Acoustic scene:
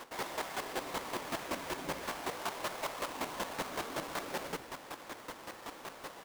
park